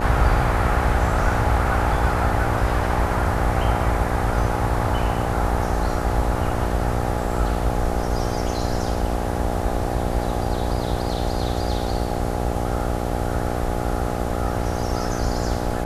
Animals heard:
American Crow, Chestnut-sided Warbler, Common Yellowthroat, Gray Catbird